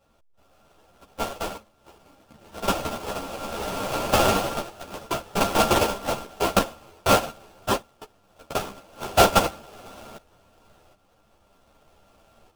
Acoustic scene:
elevator